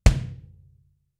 A low pitched, lo-fi, very fat sounding drum kit perfect for funk, hip-hop or experimental compositions.
drum, drums, fat, funky, lo-fi, phat, stereo